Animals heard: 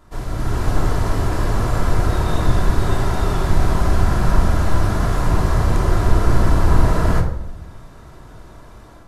Blue Jay